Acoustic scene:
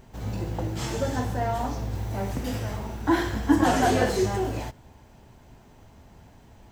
restaurant